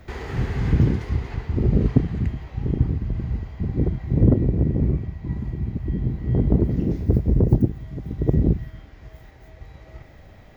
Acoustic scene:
residential area